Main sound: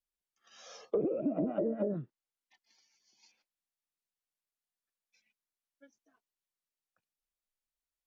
throat clearing